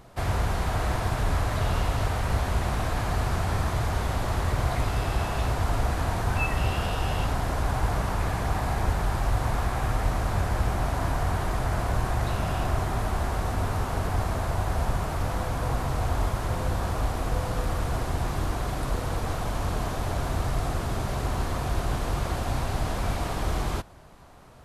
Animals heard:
Red-winged Blackbird